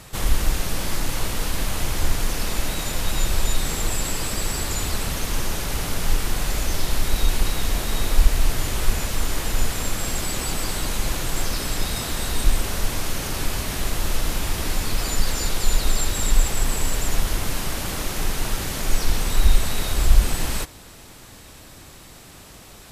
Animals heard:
Golden-crowned Kinglet, Mountain Chickadee, Red-breasted Nuthatch, Yellow-rumped Warbler